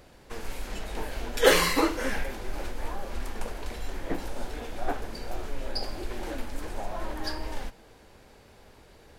Restaurant montpellier
This recording is done with the roalnd R-26 on a trip to Montpellier france chirstmas 2013.
cafe, canteen, chatter, chatting, crowd, people, restaurant, talking